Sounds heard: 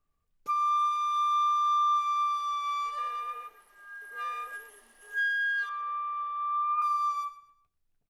wind instrument and woodwind instrument, musical instrument, music